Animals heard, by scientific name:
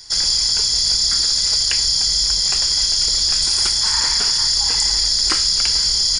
Boana albopunctata